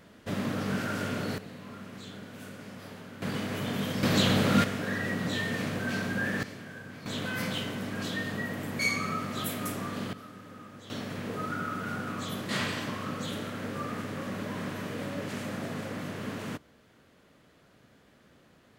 a man whistling on a background of street noise, distant traffic rumble
ambiance, canary, whistling